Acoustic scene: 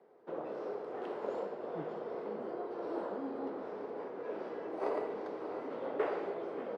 restaurant